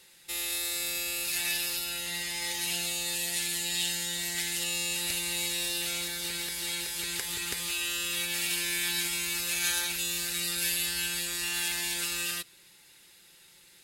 Person shaving face with electric razor, turn on, hum, buzz, turn off